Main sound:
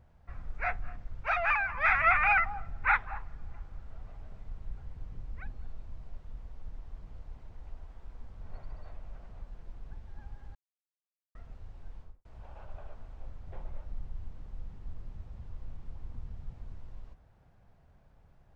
dog bark